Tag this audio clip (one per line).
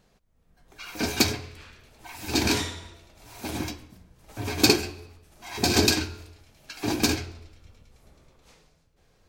bathroom
campus-upf
toilet
toilet-paper
toilet-paper-roll
unrolling
UPF-CS13